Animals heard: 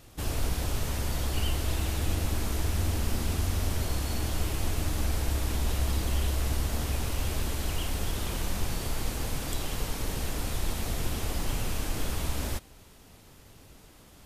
Black-throated Green Warbler, Red-eyed Vireo